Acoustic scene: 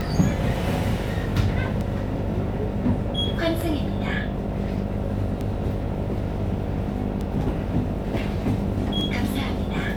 bus